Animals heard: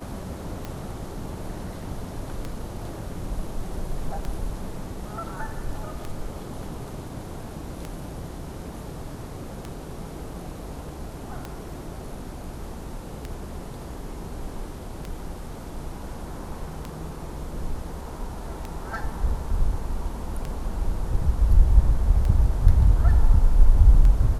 Canada Goose